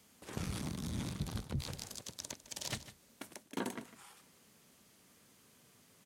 Slide and flipping through cards
cloth, fabric, hiss, metal, object, slide, swish